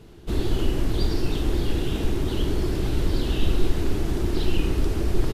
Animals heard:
Red-eyed Vireo